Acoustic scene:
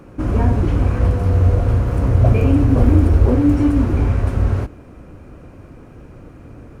subway